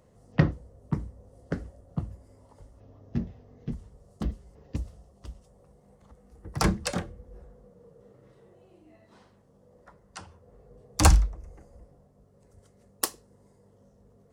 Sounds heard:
door open close, footsteps, light switch